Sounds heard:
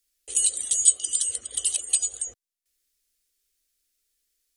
keys jangling, domestic sounds and home sounds